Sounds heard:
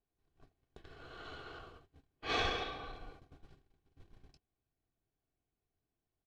sigh, breathing, respiratory sounds, human voice